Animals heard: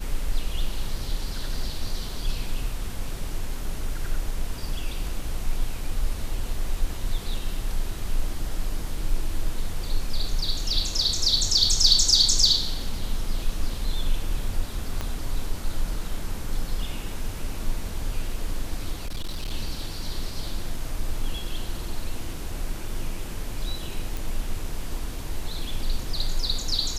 Ovenbird, Pine Warbler, Red-eyed Vireo